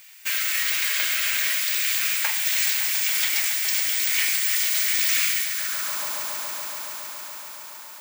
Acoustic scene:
kitchen